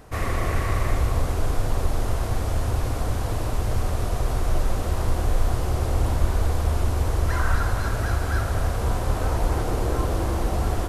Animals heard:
American Crow, Red-bellied Woodpecker, unidentified bird